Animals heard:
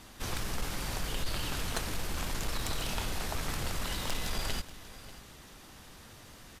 Black-throated Green Warbler, Hermit Thrush, Red-eyed Vireo